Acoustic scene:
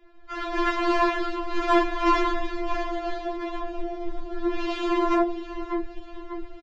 elevator